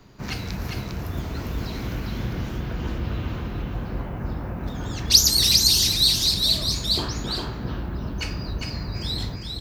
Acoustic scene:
park